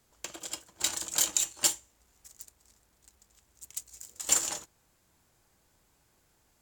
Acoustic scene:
kitchen